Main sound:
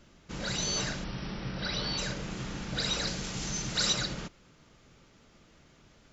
slide rail